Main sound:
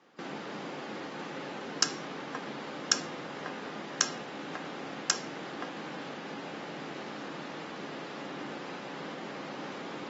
valve